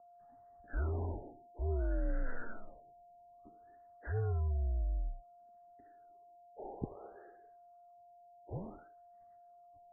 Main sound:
sigh